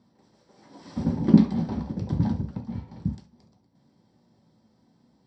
In an attempt to capture the sound of a person falling quite painfully, we tipped a box of shoes down the stairs. Add a cheap condenser mic into the mix and this is what you get. Enjoy!